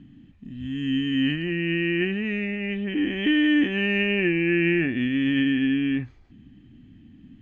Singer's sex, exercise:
male, arpeggios